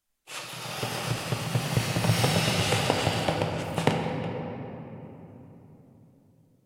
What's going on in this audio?
Balloon-Inflate-33-Strain
Balloon inflating while straining it. Recorded with Zoom H4